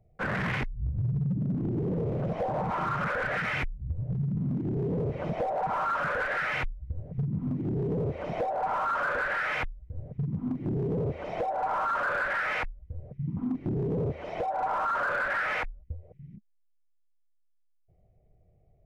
jovica flowerLoop-80 bassline
sphere, remix, texture, atmos